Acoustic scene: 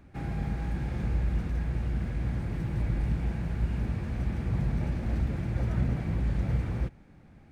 subway